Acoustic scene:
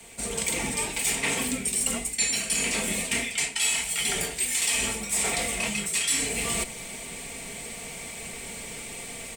restaurant